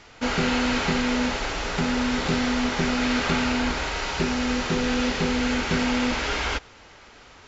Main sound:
slide rail